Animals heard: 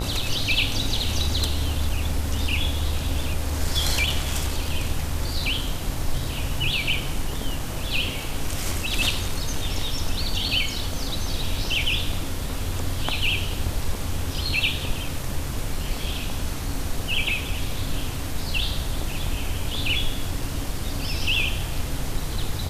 Indigo Bunting, Ovenbird, Red-eyed Vireo